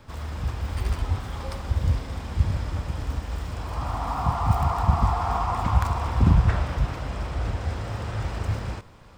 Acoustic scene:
residential area